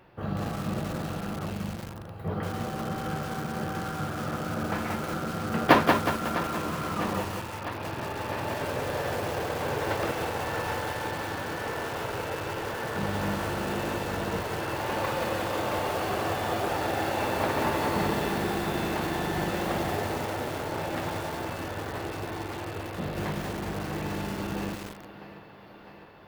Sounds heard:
coffee machine, microwave, vacuum cleaner